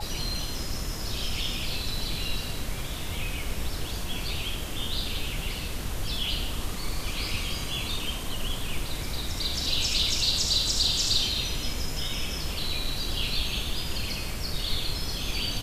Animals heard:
Ovenbird, Red-eyed Vireo, Rose-breasted Grosbeak, Winter Wren